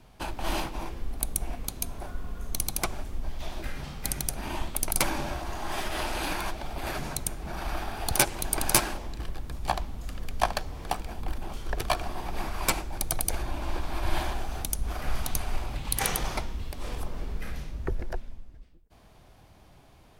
Mouse PC
Sound produced when move the mouse for the table and click the mouse. This sound was recorded in a silent environment and the recorder was near to the source.